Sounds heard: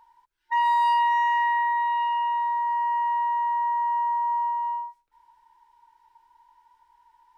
wind instrument and woodwind instrument, musical instrument, music